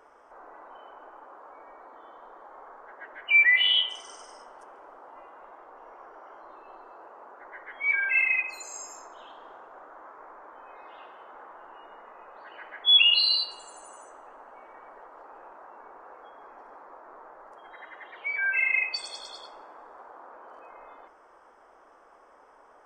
Wood thrush
fields, ambience, field, sound, recording, natural